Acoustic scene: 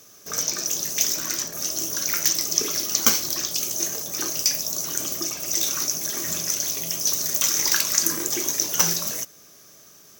restroom